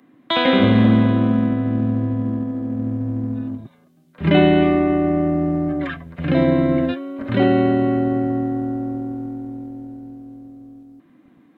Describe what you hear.
jazz guitar unprocessed fender deluxe amp and dynamic microphone